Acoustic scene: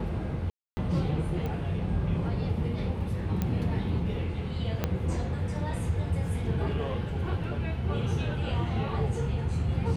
subway